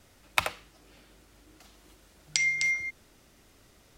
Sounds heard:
keyboard typing, phone ringing